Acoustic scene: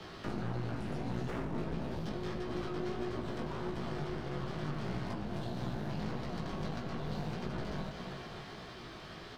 elevator